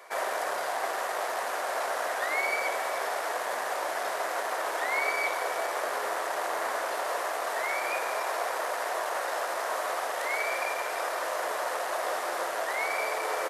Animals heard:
Great Crested Flycatcher